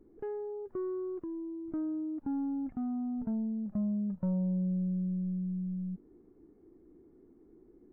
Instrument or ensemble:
electric guitar